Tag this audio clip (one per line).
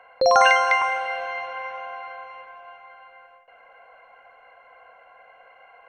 accomplished
energy
finished
game
positive
win